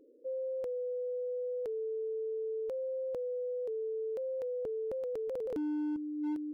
GLISIC Marijana 2020 2021 suspense
For this sound, I put 3 higher and higher tones from 523.26 hz to 441.50 hz that I copied and pasted several times, shortening them each time, then I ended up with a 200 hz tone on which I increased the level and added the wahwah effect and an echo.